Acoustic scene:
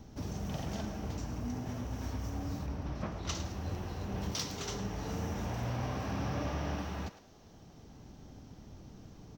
bus